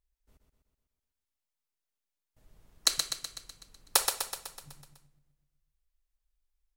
19 light switch
switching the light on and off
CZ, Czech, Panska, light, off, office, swtich